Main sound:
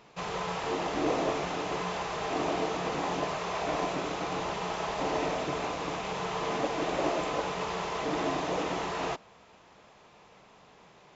pump